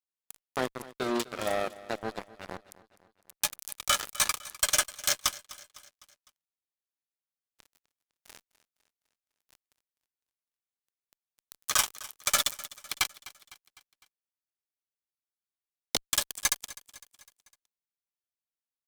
FranklinStovePebblesOnMetal RX
Various sounds from VERY old franklin wood burning stove
door, groans, clang, rusty, metal, stove, metallic, hinge, old, iron